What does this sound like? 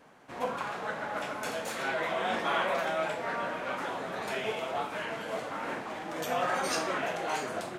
Thailand Bangkok chinese restaurant busy heavy air conditioner tone +bg traffic
Bangkok, busy, chinese, field, heavy, recording, restaurant, Thailand